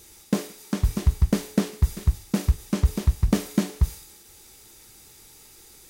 drum loop.120bpm
use this loop in 120bpm. created in fruity loops 11 by me
dogantimur, snare, bit, erkan, studio, hard, kick, recorded, medium, floor, sample